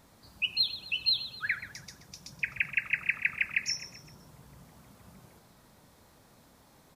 Nightingale Bird Sings his song
Solovey (Nightingale) Bird sings his song in the Village near Moscow (Russia) and was recorded with IPhone 5 videocamera ;)
bird, solovei, birdsing, solovey, nature, birdsong, night, nightingale, alive, birdy, field-recording, voice